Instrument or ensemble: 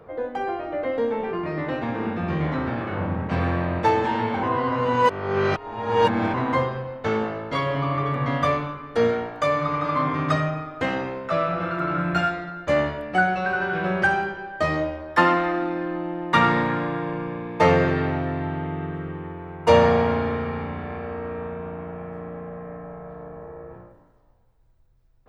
solo piano